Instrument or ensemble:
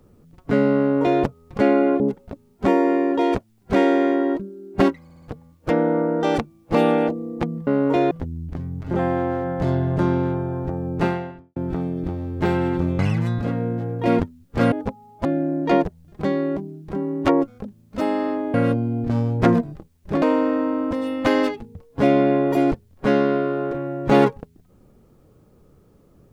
acoustic guitar